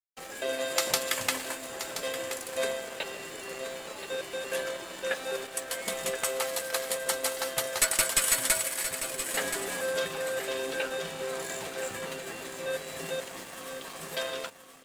Casino slots sound effects
My latest sound effect of casino related sounds. This shows the real sounds of a Las Vegas casino, in the slot machine section.
Sounds effect created for Slotsify
slots, sounds